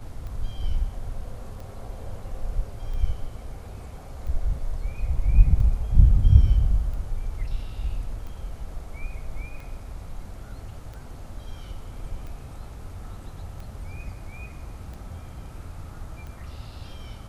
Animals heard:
Blue Jay, Red-winged Blackbird, Tufted Titmouse